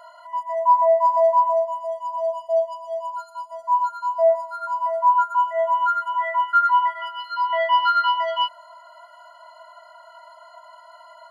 Fluting stars
Is the star or an alien behind it that makes this jolly sound?
alien, ambient, space